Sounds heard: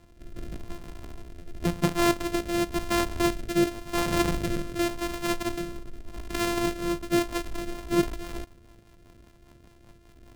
train, rail transport, vehicle